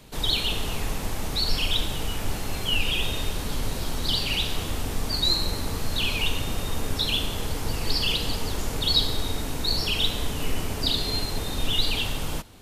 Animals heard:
Black-capped Chickadee, Red-eyed Vireo